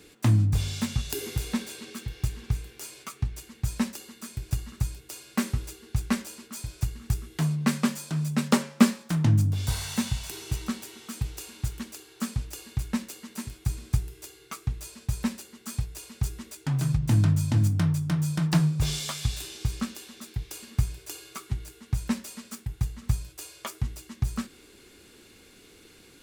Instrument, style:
drum kit, afrocuban